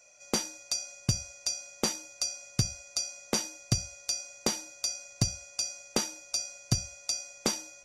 A drum pattern in 11/8 time. Decided to make an entire pack up.
pattern, 8, 08, full, 11-8, drum, 11, kit, 11-08